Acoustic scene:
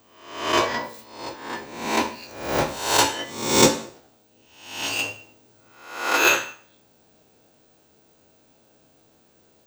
kitchen